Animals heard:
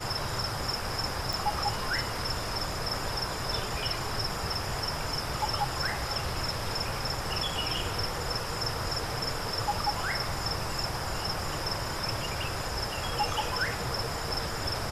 Slate-colored Boubou